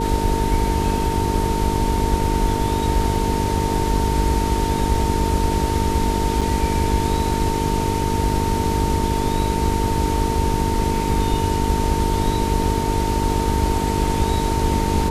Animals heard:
Eastern Wood-Pewee, Wood Thrush